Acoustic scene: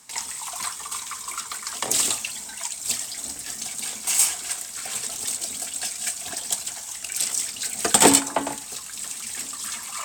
kitchen